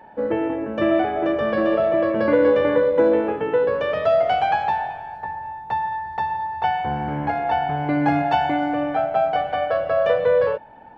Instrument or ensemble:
solo piano